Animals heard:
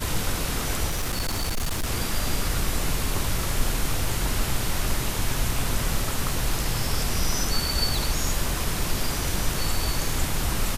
Black-throated Green Warbler